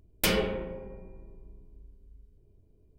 conduit at angle2
Large square metal road sign struck at various places along the edge at a 45 degree angle with a 2' piece of metal electrical conduit. Mostly low frequencies from the sign, some high frequencies from the metal conduit. The sort of sound you might hear in "Stomp".
ping, sheet, metallic, stomp, metal, percussion